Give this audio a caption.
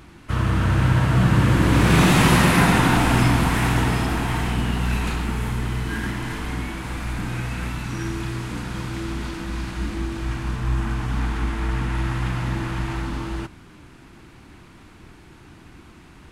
110806-pause in oure ambience5
06.08.2011: seventh day of ethnographic research about truck drivers culture. second day of three-day pause. Oure in Denmark, fruit-processing plant. ambience: music listening to the radio (from the truck parking next to ours truck) , passing by truck bringing in blackcurrant.